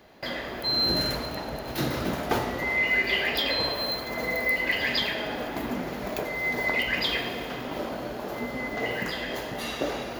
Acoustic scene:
subway station